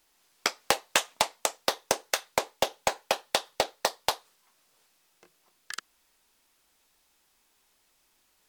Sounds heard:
clapping, hands